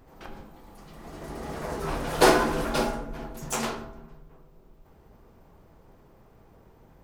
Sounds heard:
sliding door, door, domestic sounds and home sounds